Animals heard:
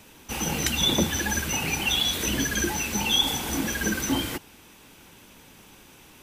Red-fronted Tinkerbird